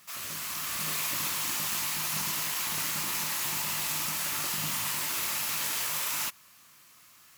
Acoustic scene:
restroom